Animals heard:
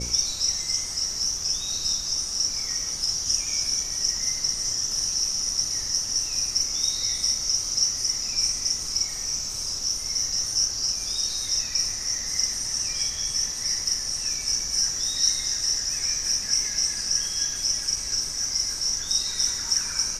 Black-faced Antthrush, Buff-throated Woodcreeper, Hauxwell's Thrush, Piratic Flycatcher, Thrush-like Wren